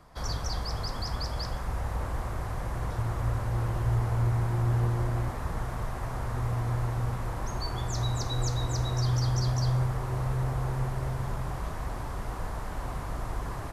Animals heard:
American Goldfinch